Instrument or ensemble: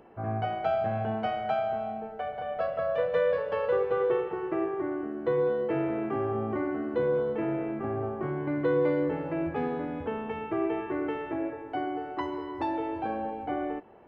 solo piano